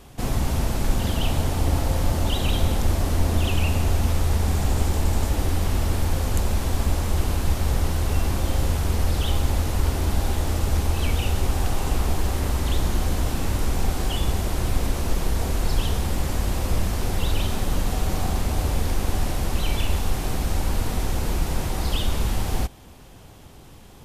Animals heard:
Red-eyed Vireo